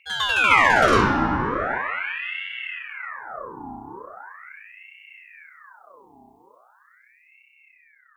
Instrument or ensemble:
dan tranh